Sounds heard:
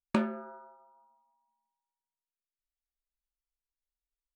snare drum, drum, percussion, musical instrument, music